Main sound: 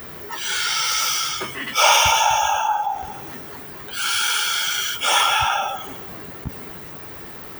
sigh